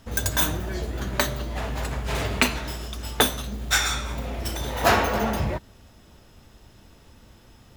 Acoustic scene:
restaurant